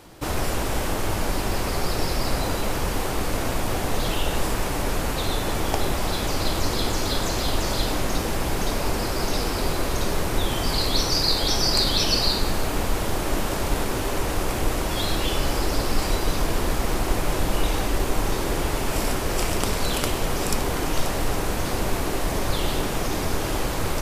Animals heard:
Common Yellowthroat, Ovenbird, Red-eyed Vireo, Yellow-rumped Warbler